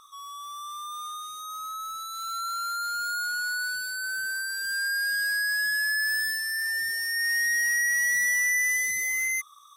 buildup sine high
High-pitched sine buildup/rise made in Audacity with various effects applied. From a few years ago.
High, Sine, Rise